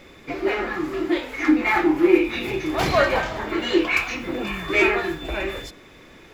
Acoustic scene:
elevator